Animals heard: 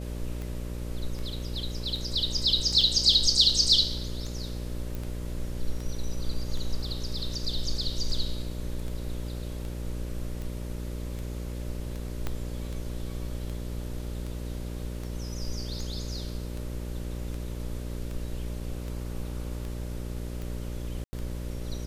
Black-throated Green Warbler, Chestnut-sided Warbler, Ovenbird